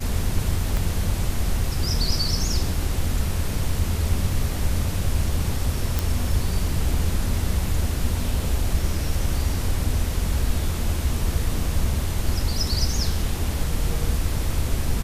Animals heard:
Black-throated Green Warbler, Brown Creeper, Magnolia Warbler